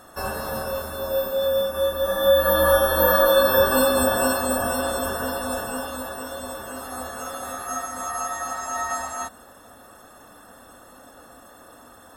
Rewind Block Swap 04b05b06b
ethereal, atmospheric, Mammut, synthetic-atmospheres